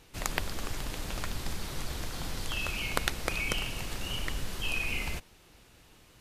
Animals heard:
American Robin